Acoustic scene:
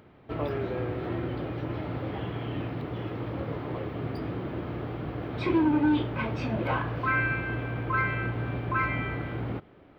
subway